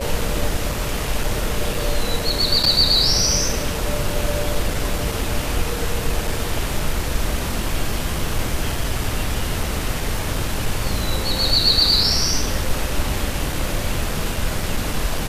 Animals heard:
Black-throated Blue Warbler